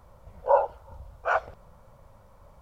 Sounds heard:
bark, dog, domestic animals and pets, animal